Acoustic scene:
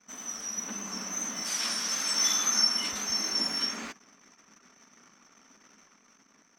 bus